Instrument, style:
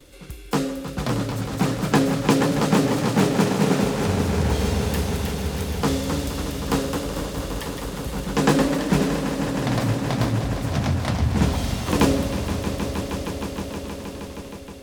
drum kit, rock